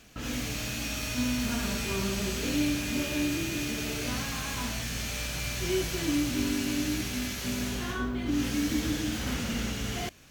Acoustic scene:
cafe